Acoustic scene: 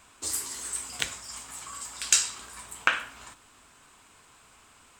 restroom